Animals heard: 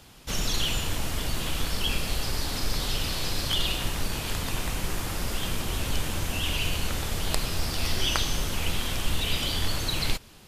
Black-throated Blue Warbler, Ovenbird, Red-eyed Vireo, Winter Wren